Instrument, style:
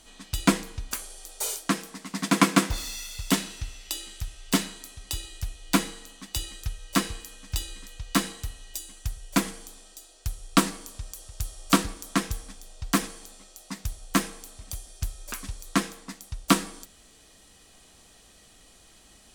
drum kit, funk